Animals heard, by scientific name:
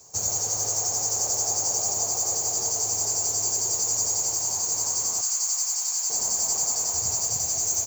Lyristes plebejus